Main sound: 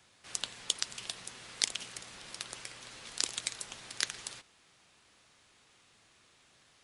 rain